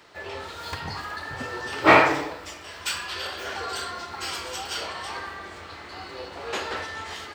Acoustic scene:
restaurant